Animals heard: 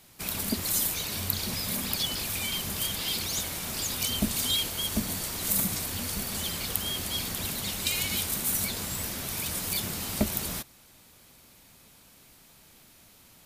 Gabar Goshawk